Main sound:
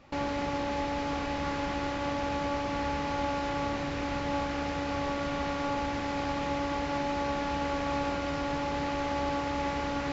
fan